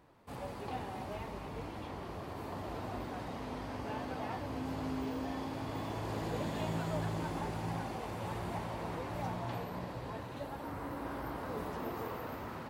Background noise of a busy spot of a brazilian city (porto alegre). Chatter, bus noises, cars breaking and passing through in the background
Bus, Chatter, City, Noise, Portuguese, Public, Street, Traffic